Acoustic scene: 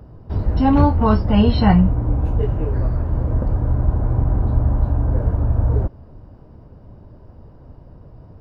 bus